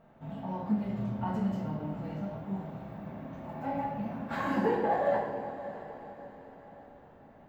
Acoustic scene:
elevator